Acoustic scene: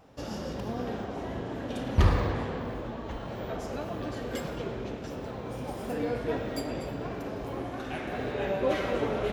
crowded indoor